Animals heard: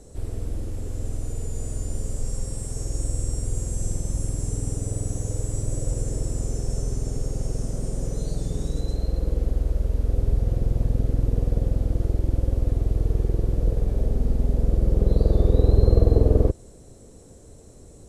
Eastern Wood-Pewee